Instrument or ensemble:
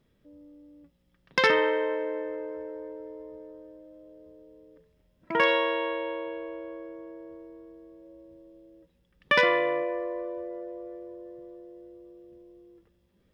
electric guitar